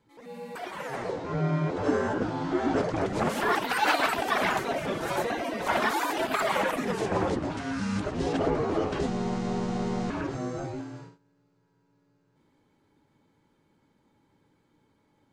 A wacom-tablet live improvisation of a spectral-analysis of a talking crowd